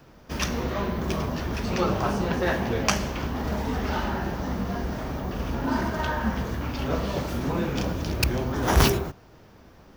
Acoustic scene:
crowded indoor